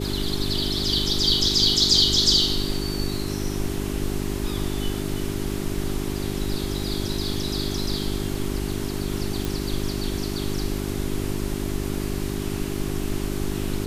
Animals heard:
Black-throated Green Warbler, Hermit Thrush, Ovenbird, Yellow-bellied Sapsucker